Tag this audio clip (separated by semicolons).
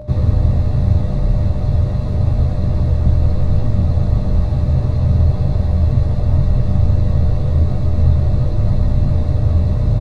atmosphere; engineroom; background